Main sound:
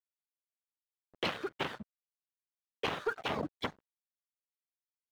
cough